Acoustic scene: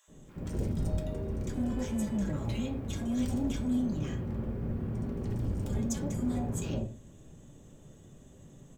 car